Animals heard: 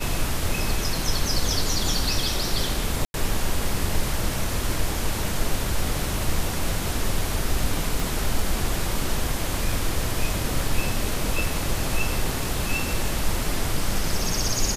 American Robin, Nashville Warbler, Northern Parula